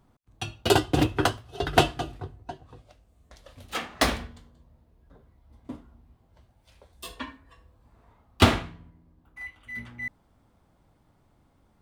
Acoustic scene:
kitchen